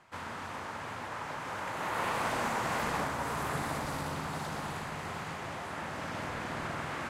Crossing a City Intersection by Foot
Crossing the intersection of Los Feliz Bl and Riverside Dr in Los Angeles, CA at approx 7pm.
los-angees, road, traffic